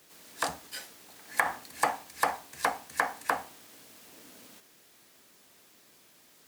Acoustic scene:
kitchen